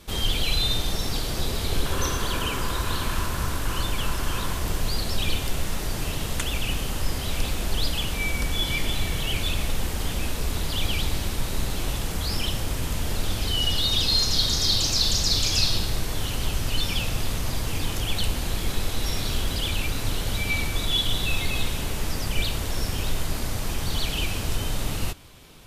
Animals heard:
Hermit Thrush, Ovenbird, Red-eyed Vireo, Yellow-bellied Sapsucker